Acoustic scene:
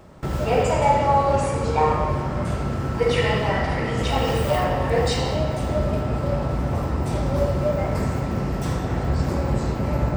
subway station